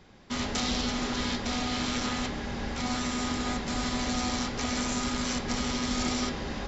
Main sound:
slide rail